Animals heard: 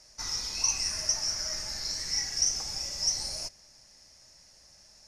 Black-tailed Trogon, Buff-throated Woodcreeper, Dusky-capped Greenlet, Hauxwell's Thrush, Paradise Tanager, Plumbeous Pigeon, Spot-winged Antshrike, Thrush-like Wren